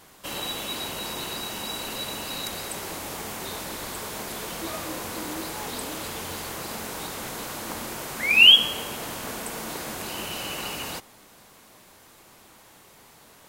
Eurasian Nuthatch calling in two different ways in a forest in the German Black Forest region at springtime. Zoom H4n